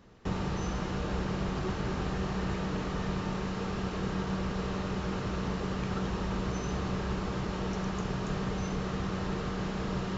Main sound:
pump